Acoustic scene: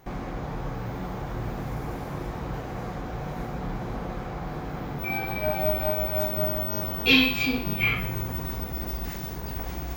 elevator